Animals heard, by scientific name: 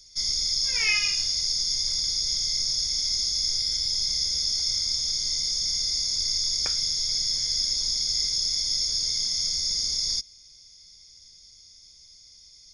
Physalaemus marmoratus